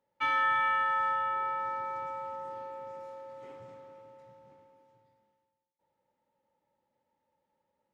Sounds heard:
church bell, percussion, musical instrument, music, bell